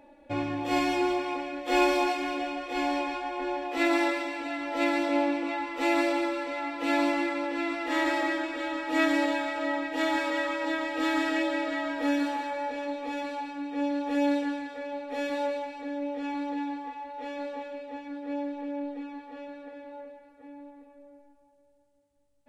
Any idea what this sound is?
Movie like strings combined for a clasic feeling. Created with a synthesizer, recorded with MagiX, edited with MAgiX studio and audacity.